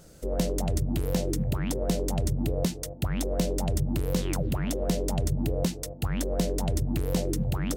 DnBbassline160bpm3+beat
Dark, acidic drum & bass bassline variations with beats at 160BPM
dnb, 160bpm, beat, bassline